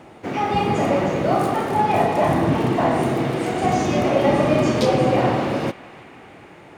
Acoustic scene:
subway station